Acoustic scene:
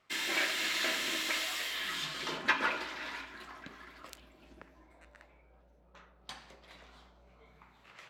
restroom